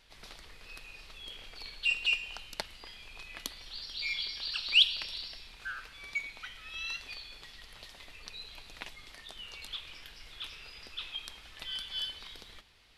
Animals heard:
Hawaii Amakihi, Iiwi